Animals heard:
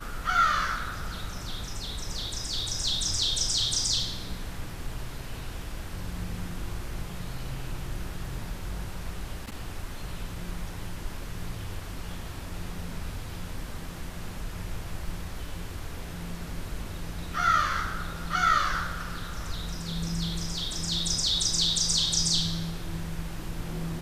American Crow, Ovenbird, Red-eyed Vireo